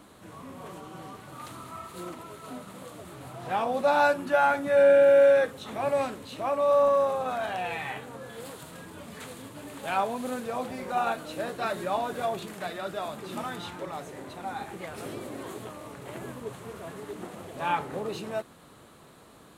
korea flohmarkt
Stralling through the Fleamarket in Seoul.
Field-recording, people, shout, market, binaural-recording, town, city